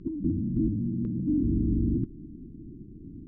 YP 120bpm Plague Beat A05
Add spice to your grooves with some dirty, rhythmic, data noise. 1 bar of 4 beats - recorded dry, for you to add your own delay and other effects.
No. 5 in a set of 12.
drum-loop, percussive, 1-bar, glitch, glitchy, percussion, data, minimal, loop, digital, glitchcore, rhythmic, beat, urban, uptempo, rhythm, drum-pattern, up-tempo, minimalist, percs, percussion-loop, 120bpm, drums, noise, idm, 120-bpm, dance, electronic, drum, 4-beat